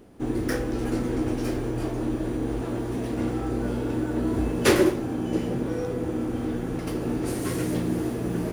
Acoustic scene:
cafe